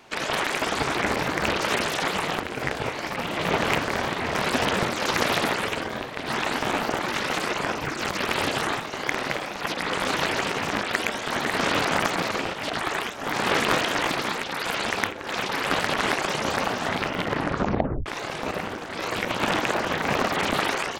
Ions battering the dome of consciousness.